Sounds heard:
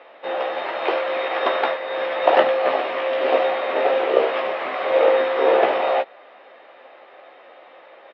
vacuum cleaner